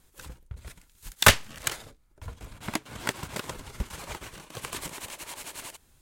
This is polystyrene being played around with, it could sound like paper being rubbed together and like cardboard being broken
breaking, rubbing, squeezing, Polystyrene, smashing